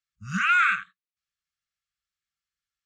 Swing grunt
The sound of a warrior or soldier grunting to put effort into a powerful sword or axe swing. Something like that.
garble, gargle, growl, viking